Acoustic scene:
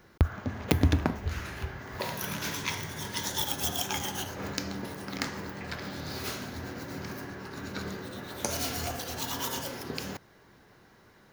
restroom